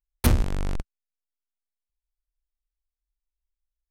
Viral Abstracted BD 05
Abstract, Noise, Industrial
drum, bass